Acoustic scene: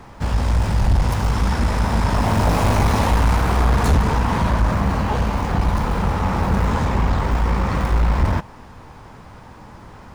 street